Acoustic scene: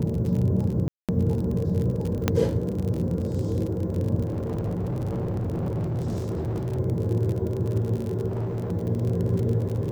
car